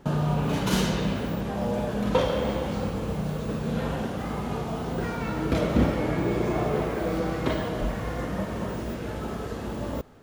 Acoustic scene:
cafe